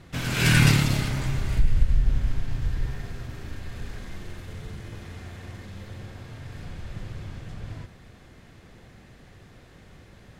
Cars and motorbikes passes
Calm passes of cars and bikes in via Flaminia, Rome.
car, field-recording, motorbikes, traffic